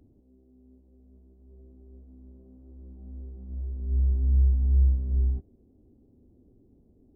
a synthetic physically modeled wind drone with lots of harmonics
steam, wind, overblown, growl, synth, feedback, organ, physical, modelling, pipe, Deep, bass, drone, noise, harmonics